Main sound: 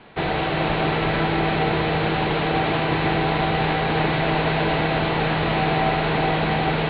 fan